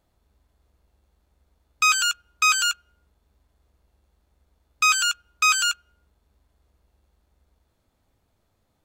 Office phone
A simple recording of a phone.
phone, british-phone, telephone